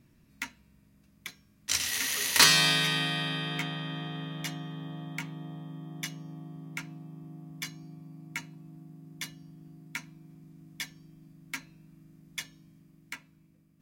Seinäkello lyö 12, lyö puoli / Old clock from the 1800s on the wall strikes 12, fast single chimes, ticking, half strike (Schwartzwald)
Vanha kello 1800-luvun lopulta, lyö 12, nopea yksöislyönti, tikitysta, lyö puoli. (Schwartzwaldilainen).
Paikka/Place: Suomi / Finland / Nummela
Aika/Date: 23.05.1992
Yle, Suomi, Strike, Field-Recording, Finnish-Broadcasting-Company, Kello, Chime, Clock